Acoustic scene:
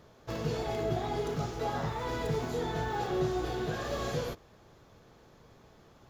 cafe